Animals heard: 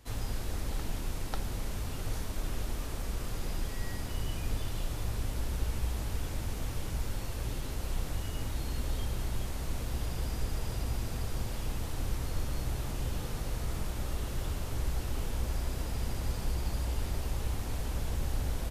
Dark-eyed Junco, Hermit Thrush